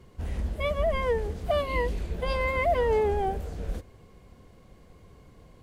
AmCS JH ME27 huhuhuhu
Sound collected at Amsterdam Central Station as part of the Genetic Choir's Loop-Copy-Mutate project
Amsterdam, Meaning